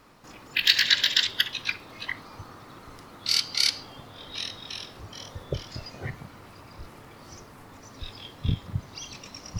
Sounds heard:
bird vocalization and bird call and bird song, bird, wild animals, animal